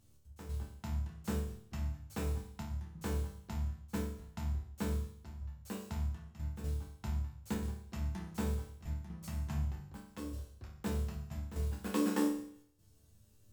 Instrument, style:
drum kit, rock